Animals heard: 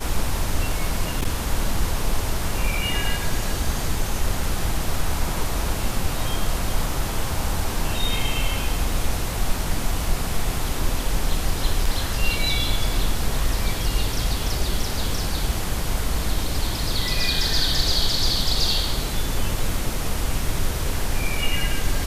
Ovenbird, Wood Thrush